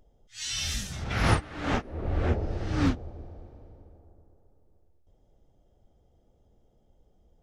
Whoosh Synth Composite 05
sound horror with knife or katana
knife, horror, evil